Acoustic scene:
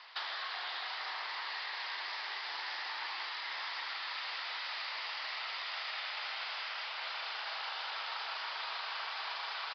street